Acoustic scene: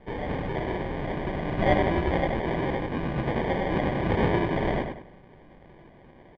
crowded indoor